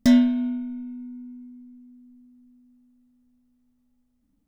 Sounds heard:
dishes and pots and pans, domestic sounds and home sounds